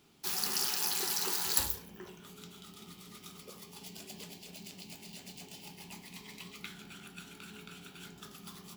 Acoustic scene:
restroom